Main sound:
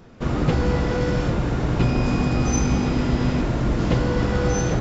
slide rail